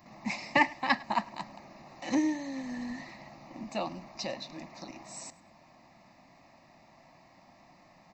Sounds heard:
laughter, human voice